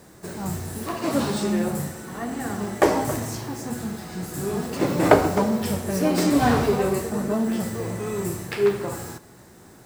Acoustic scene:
cafe